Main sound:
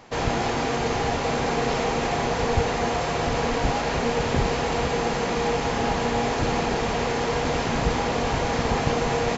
fan